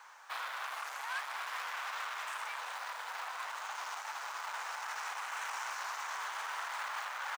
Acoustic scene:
street